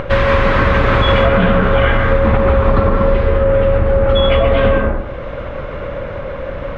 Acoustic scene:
bus